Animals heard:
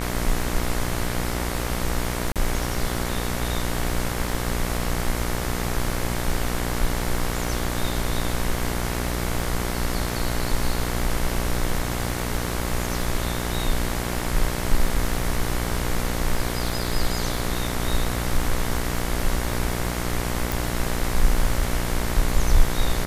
Mountain Chickadee, Yellow-rumped Warbler